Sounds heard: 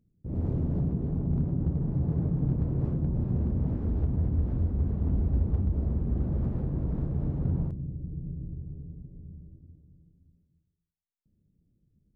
aircraft, vehicle